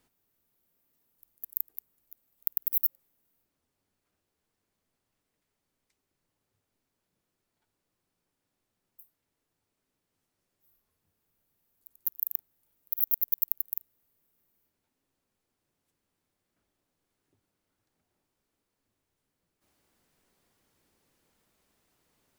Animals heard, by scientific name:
Platycleis affinis